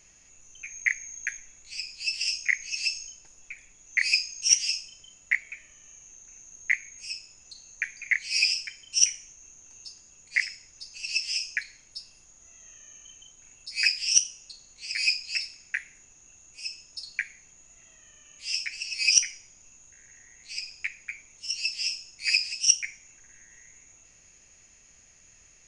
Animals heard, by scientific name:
Dendropsophus minutus, Dendropsophus nanus, Physalaemus albonotatus, Pithecopus azureus